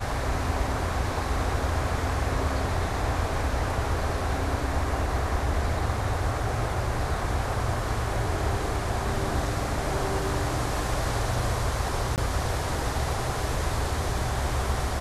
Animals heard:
American Goldfinch